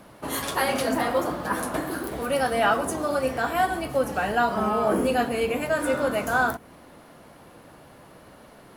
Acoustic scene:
cafe